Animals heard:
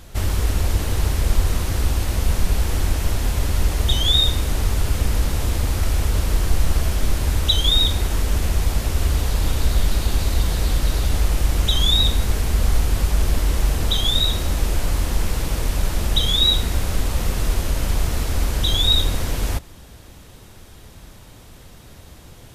Ovenbird, Yellow-bellied Flycatcher